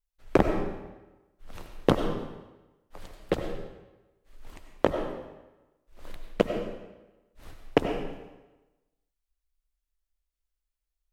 Footsteps Mountain Boots Rock Jump Sequence Mono
Footsteps, Jump and Land on Rock (x6) - Mountain Boots.
Gear : Rode NTG4+